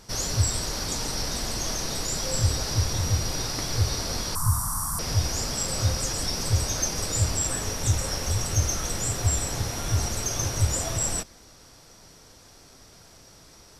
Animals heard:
Andean Emerald